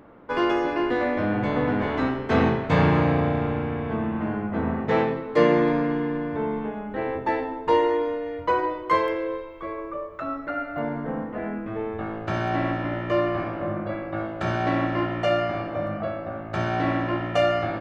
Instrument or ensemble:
solo piano